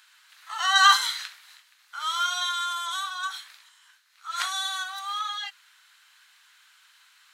Content warning
Starts with sound of tossing and rolling in bed. Later adds moaning and screaming of a young woman. Recorded for my horror podcast. Mic - Rode NT1-A
bed, blanket, female, human, ill, moans, pain, rolling, scream, sheets, sick, tossing, voice, woman